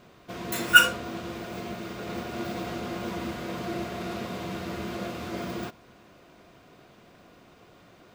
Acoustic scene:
kitchen